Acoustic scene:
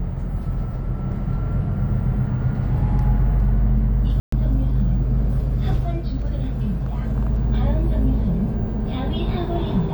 bus